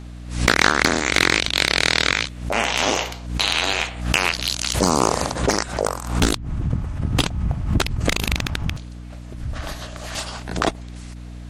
musical farts
If I could only hit the high notes!